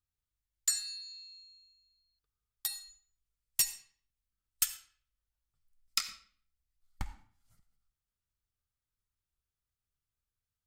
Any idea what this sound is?
Full strike pack
SFX for a game- multi
block, clang, duel, fight, game, hit, impact, knife, metal, metallic, percussion, strike, sword